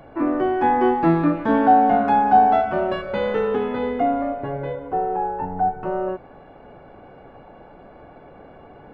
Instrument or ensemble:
solo piano